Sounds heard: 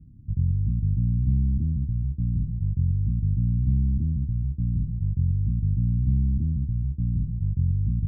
bass guitar, guitar, plucked string instrument, musical instrument, music